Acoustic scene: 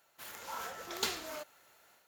crowded indoor